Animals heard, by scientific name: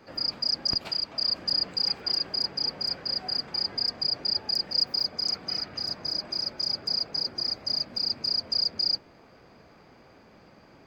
Gryllus bimaculatus